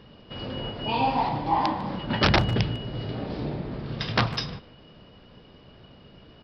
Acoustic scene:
elevator